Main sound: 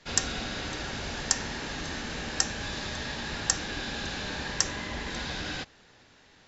valve